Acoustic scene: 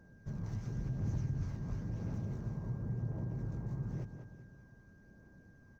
car